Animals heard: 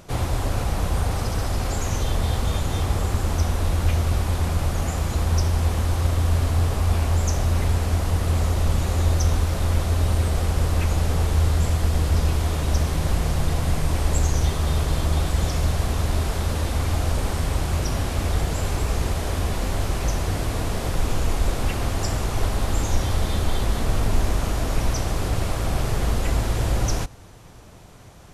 Black-capped Chickadee, Common Grackle, unidentified bird